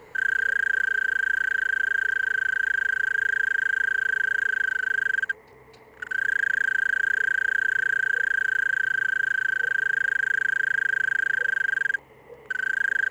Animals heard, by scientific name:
Gryllotalpa gryllotalpa